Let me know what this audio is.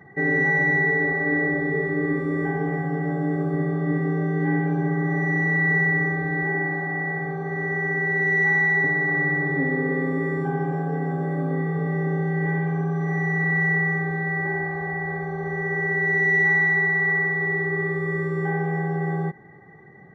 A strange discordant plaintive sound - original source material was a couple of guitar samples I recorded. These have been heavily processed and modulated. A bell-like sound creeps in. Part of my Atmospheres and Soundscapes pack which consists of sounds, often cinematic in feel, designed for use in music projects or as backgrounds intros and soundscapes for film and games.